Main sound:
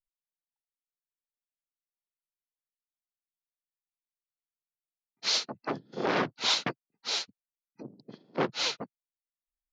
sniff